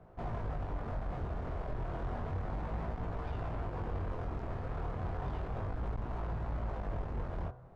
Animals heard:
Yellow-bellied Sapsucker